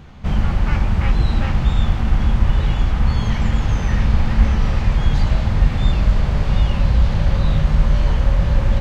river Weser at Hamelin
Hamelin is a town on the river Weser in Lower Saxony, Germany. The town is famous for the folk tale of the Pied Piper of Hamelin, a medieval story that tells of a tragedy that befell the town in the thirteenth century. Although you don´t hear the Piep Piper, you can hear the river and very umromantic: traffic.
EM172 microphones into PCM M10.